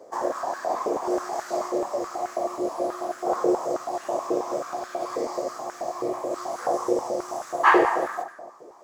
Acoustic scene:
elevator